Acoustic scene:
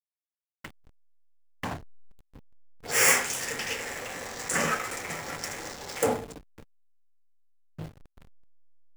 restroom